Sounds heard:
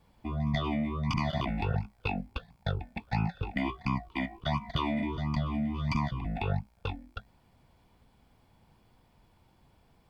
bass guitar, guitar, plucked string instrument, musical instrument, music